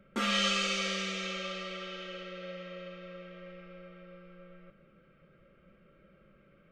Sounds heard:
gong, percussion, musical instrument, music